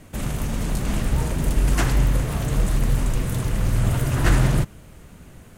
Paris - fontaine - rue - passage moto - CALME
By a fountain in Paris
fountain, france, paris, pedestrian